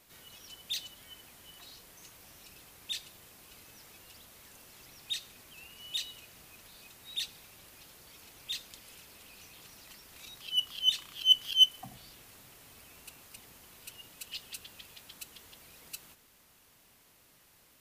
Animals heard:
Blue-naped Mousebird, Pygmy Batis, Village Weaver